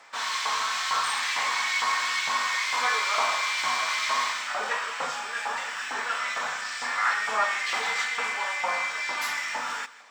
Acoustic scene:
cafe